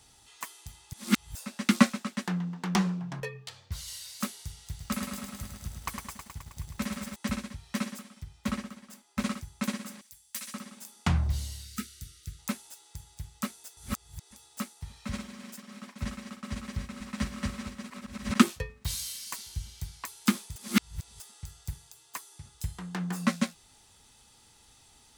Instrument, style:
drum kit, latin